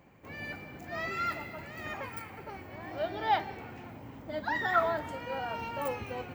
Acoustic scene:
residential area